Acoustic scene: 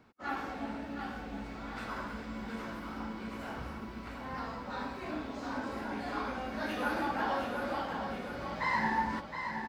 crowded indoor